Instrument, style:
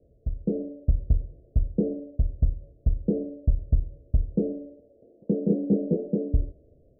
drum kit, rock